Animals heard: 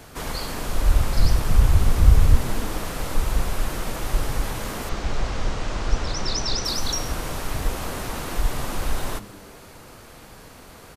Dusky Flycatcher, MacGillivray's Warbler